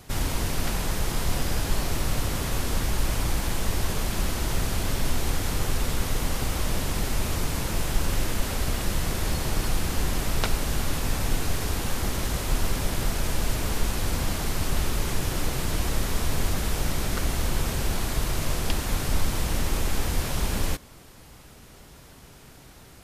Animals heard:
Black-throated Green Warbler